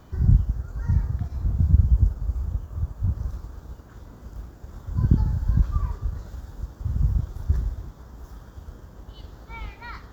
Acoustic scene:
park